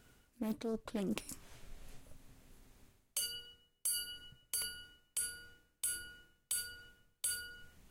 A pen hitting a metal lamp recorded, creating a metal clinking sound. Recorded with a Zoom H6 with an XY capsule.